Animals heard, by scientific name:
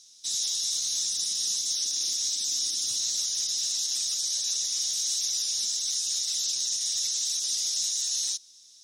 Psaltoda plaga